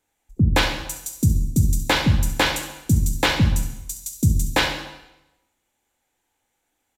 beat2 90BPM
dance, stabs, broadcast, music, loop, drop, chord, move, dancing, background, stereo, club, sample, sound, rap, part, interlude, pattern, beat, intro, disco, podcast, radio, pbm, instrumental, trailer, mix, jingle, hip-hop